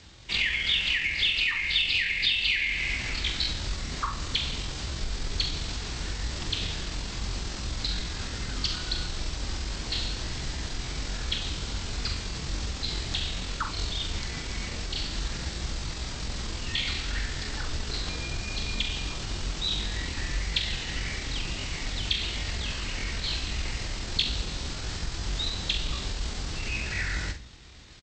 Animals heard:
Black-capped Chickadee, Black-throated Green Warbler, Ovenbird, Red-eyed Vireo